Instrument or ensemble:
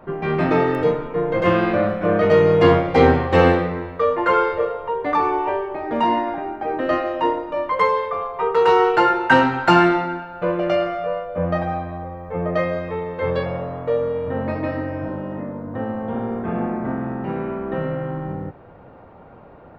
solo piano